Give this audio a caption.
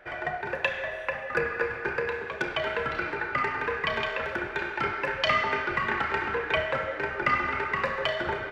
Traditional xylophone in the Kampala museum, Uganda
Playing the xylophone in the Uganda Museum in Kampala. Enjoy the reverb.